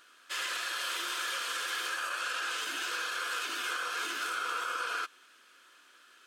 Cappuccino coffee steamer throating. - 01-04
espresso machine steaming or frothing milk, (was ment for a malfunction machine in the movie)
steam-wand, espresso-machine